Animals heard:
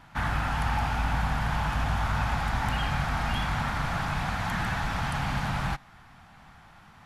American Robin